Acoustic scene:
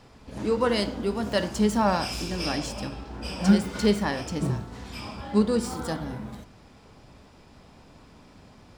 restaurant